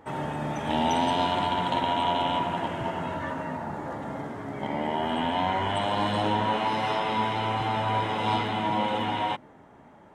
180509-in front of wambierzyce sanctuary 001
09.05.2018: around 14.00 p.m. In front of the Basilica of the Visitation (Polish:Sanktuarium Wambierzyckiej Królowej Rodzin) - a Baroque basilica minor located in Wambierzyce. Ambience. No processing. Recorder zoom h4n with internal mics.